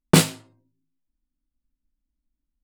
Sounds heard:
snare drum, drum, percussion, musical instrument, music